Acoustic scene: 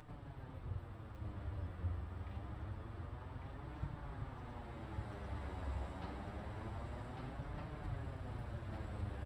street